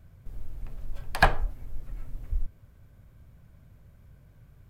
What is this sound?
Lightswitch ON
Switching ON of a ceiling light
click, turn, switch, light